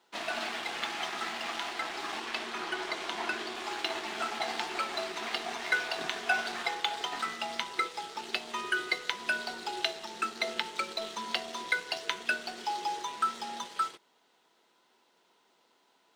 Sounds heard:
phone ringing, running water, toilet flushing